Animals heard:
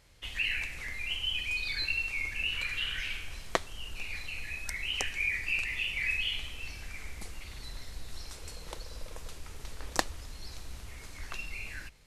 Red-billed Leiothrix, Warbling White-eye